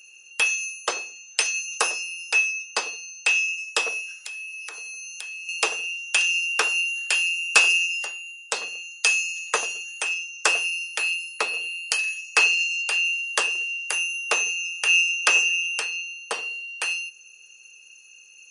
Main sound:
hammer